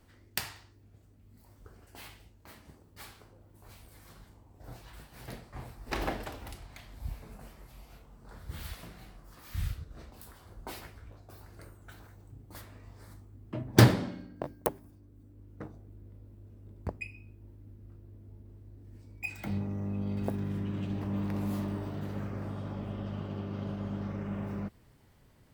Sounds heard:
footsteps, light switch, microwave, window open close